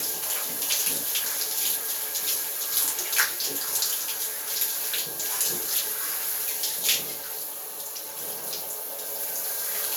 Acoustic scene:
restroom